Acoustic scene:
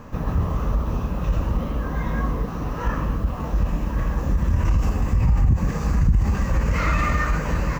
residential area